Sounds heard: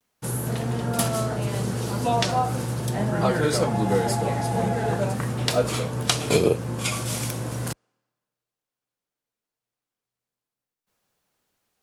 burping and eructation